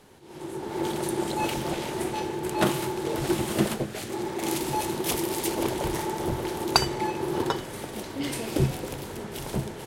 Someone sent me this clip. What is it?
AMB Caisse Supermarché
A la caisse d'un Supermarché, sur le tapis roulant
At the checkout of a supermarket, on the treadmill